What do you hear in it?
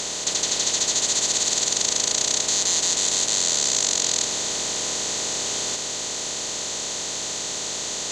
Calm Morning Outdoor Ambience
Outdoor ambience of a grass plain outside Rayton (North-East Gauteng, South Africa). Some insects and birds heard calling, most notably the Southern Masked Weaver. Afrikaans talking at the end. Recorded with a Zoom H1.